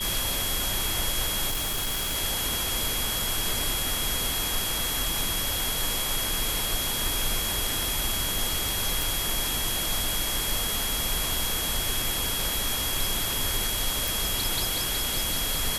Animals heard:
Hawaii Amakihi